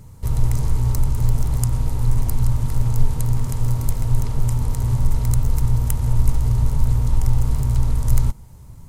tadpoles rawnoisy
Raw recording of sounds of tadpoles making bubbles recorded with Olympus DS-40 with Sony ECMDS70P.